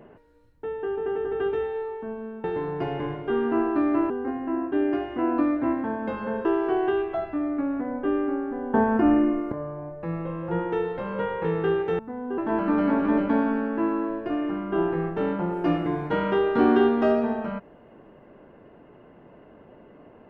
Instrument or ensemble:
solo piano